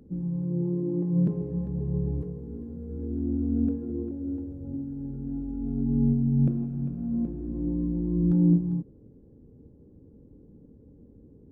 Dark Synth
Some Synth noises I made for a dark house remix.
Dark, elctronic, Cinematic, Free, Ambient, Operator